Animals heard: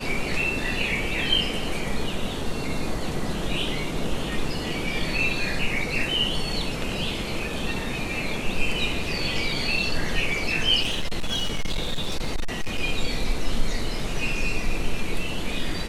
Hawaii Creeper, Iiwi, Red-billed Leiothrix